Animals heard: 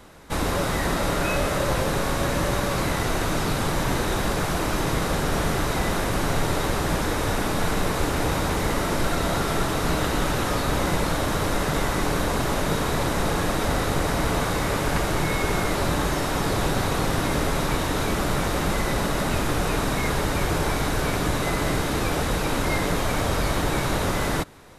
Yellow-backed Oriole